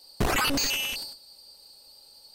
Computer Breaking Sound
Sound of a computer, robot, or machine breaking. Made with Bfxr